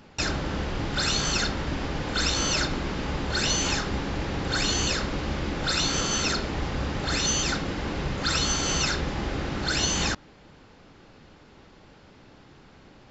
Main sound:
slide rail